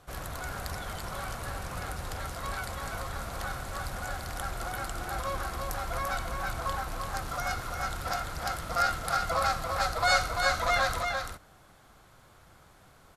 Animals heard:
Canada Goose